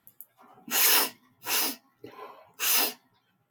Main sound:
sniff